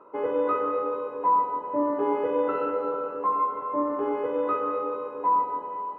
lonely piano2 60bpm
pad, piano, background-sound, instrumental, mood, atmosphere, ambient, background, scary, soundscape, drama, horror, chord, trailer, suspense, movie, dramatic, instrument, music, radio, spooky, dark, jingle, interlude, cinematic, film, loop, ambience